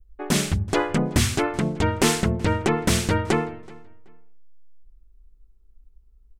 Hmasteraz OCL-01 ObssessiveComplusiveLoopage I
Some weird little loops made in FLS6... Kind of a mix between a simple slowed down dance beat and some odd percussionate sounds.